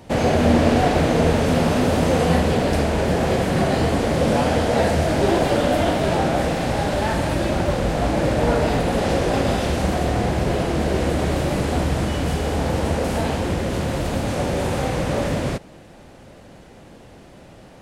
Walla from outside of a Medellin's metro station Stereo. Recorded with Zoom H3-VR.